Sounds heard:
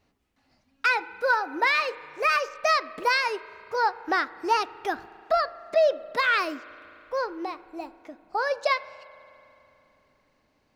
singing, human voice